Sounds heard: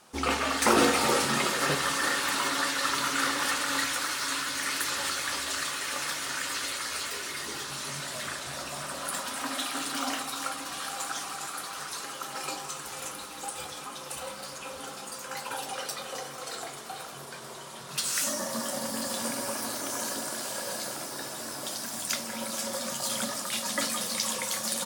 running water, toilet flushing